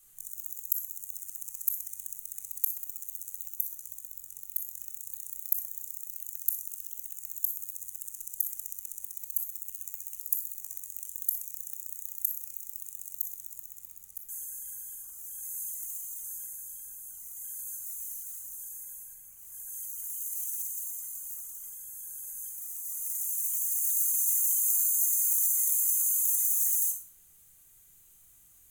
Ratón inalámbrico
field-recording, electromagnetic